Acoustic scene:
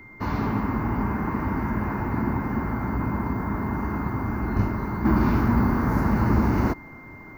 street